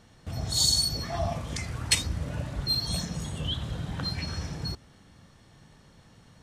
Registro de paisaje sonoro para el proyecto SIAS UAN en la ciudad de Palmira.
registro realizado como Toma No 04-reja metalica Calle 30 Carreras 24 y 25.
Registro realizado por Juan Carlos Floyd Llanos con un Iphone 6 entre las 11:30 am y 12:00m el dia 21 de noviembre de 2.019
Sounds, No, Of